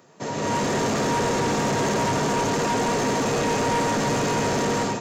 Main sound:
fan